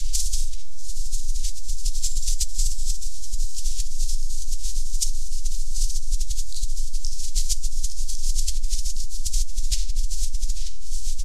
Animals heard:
Golden-crowned Kinglet